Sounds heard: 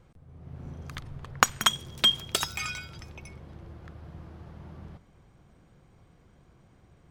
shatter, crushing, glass